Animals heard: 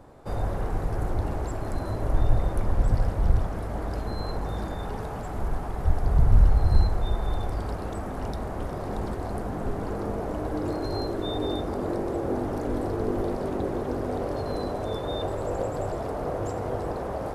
Black-capped Chickadee